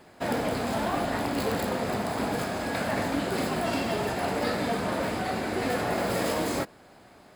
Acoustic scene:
crowded indoor